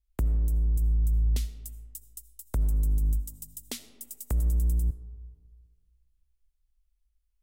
dark hip hop trap drums
a dark hip hop drum-loop made using FL Studio's Fruity Drumsynth Live (analog modelling drum synthesizer), using FL Studio as my host DAW.
bassy, beat, drill, drum, drum-loop, electronic, hip-hop, loop, low-end, raw, rhythm, south, swag, trap